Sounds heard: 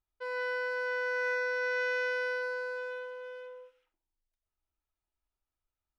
wind instrument and woodwind instrument, musical instrument, music